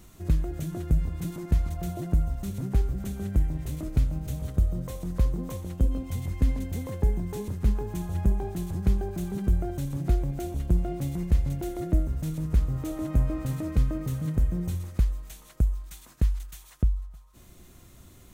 Arturia Minibrute + Korg M3 + Drums
Key of Fm
98BPM